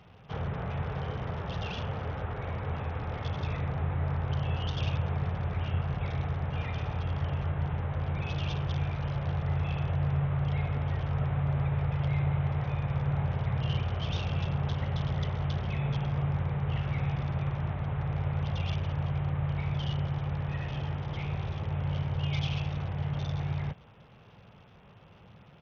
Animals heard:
Gray Catbird, Ovenbird, Red-eyed Vireo